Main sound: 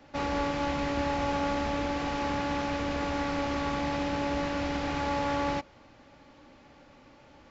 fan